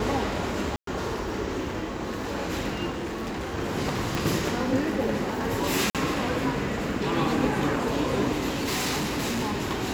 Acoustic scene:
crowded indoor